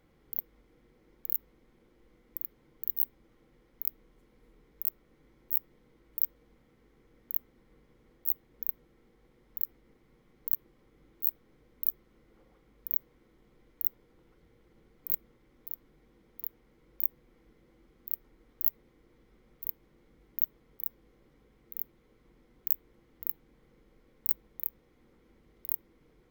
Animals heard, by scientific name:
Phaneroptera nana